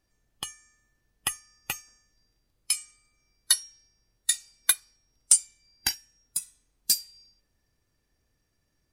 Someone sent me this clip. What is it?
metal-multi-hits
metal metali metallic percussion hit impact
impact, percussion, metallic, metal, metali, hit